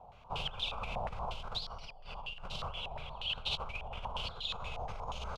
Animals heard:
Brown Creeper, Eastern Wood pewee, Red-eyed Vireo, Scarlet Tanager